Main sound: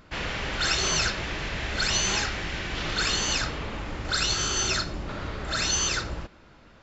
slide rail